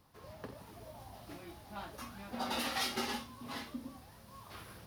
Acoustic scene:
restaurant